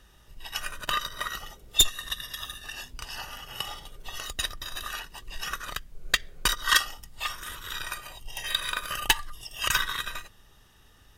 knife on plate
A sort of metal-on-concrete grinding/scraping sound, made by running a knife over a ceramic plate.
grinding, knife, plate, scraping, screeching